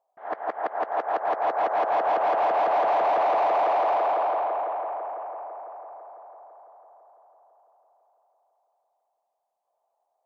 Adaption of my "backwards swoosh" sound effect, fed through a delay VST with the feedback quickly increased to a very high level and then dropped down. Reminded me of a suitable effect for a warphole or something like that, hence the name. Yet another attempt at making an "Astroboy" style effect.
backwards, swoosh, echo, feedback, delay, space, science-fiction, sci-fi